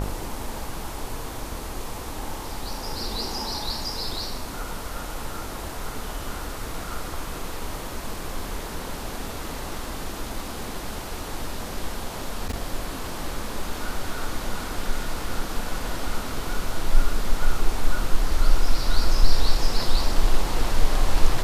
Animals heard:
American Crow, Common Yellowthroat